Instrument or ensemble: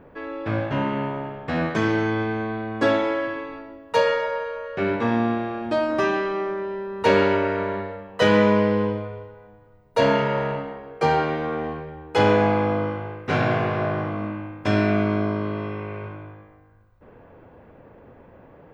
solo piano